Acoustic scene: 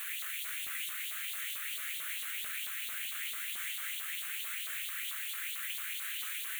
restaurant